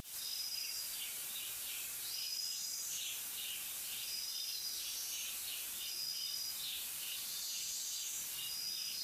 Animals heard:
Black-and-white Warbler, Black-throated Blue Warbler, Dark-eyed Junco, Ovenbird, Red-eyed Vireo